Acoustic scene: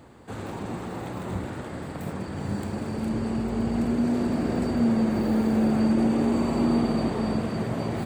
street